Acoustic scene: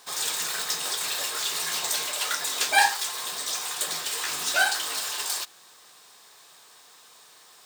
restroom